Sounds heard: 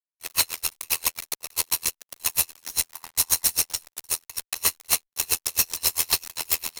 cutlery dishes